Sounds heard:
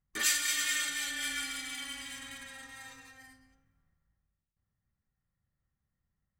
screech